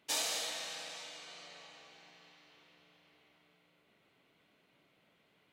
Marching Hand Cymbal Pair Volume 22
This sample is part of a multi-velocity pack recording of a pair of marching hand cymbals clashed together.